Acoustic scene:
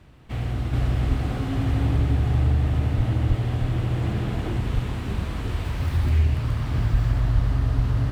bus